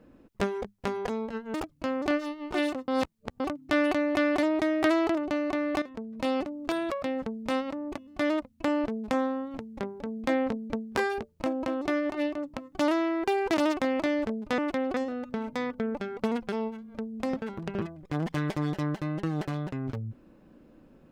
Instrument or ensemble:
acoustic guitar